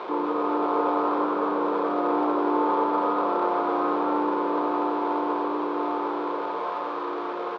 A longish drone with increasing noise and distortion. Well you love 'em or you hate 'em. Part of my Strange and Sci-fi 2 pack which aims to provide sounds for use as backgrounds to music, film, animation, or even games.
ambience, atmosphere, cinematic, dark, distortion, drone, electro, electronic, music, noise, processed, synth